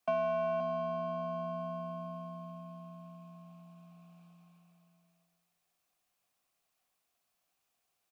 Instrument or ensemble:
fm piano